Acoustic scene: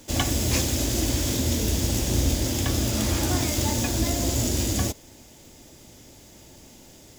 restaurant